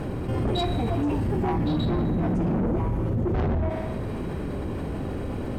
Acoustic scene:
bus